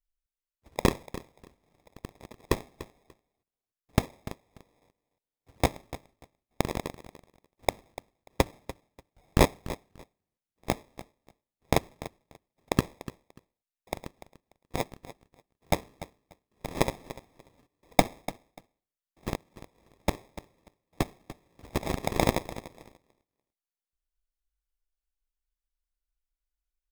SoS SpookySounds BoneBreak01
Day 2 we recorded bone breaking sounds.
Go behind the scenes to see how these sounds are made:
Tune in Daily (from Oct. 26th-31st) to our Channel to go behind the scenes and learn how to create some spooky sound effects in time for Halloween!
Follow us: